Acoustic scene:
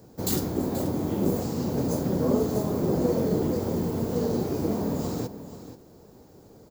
subway station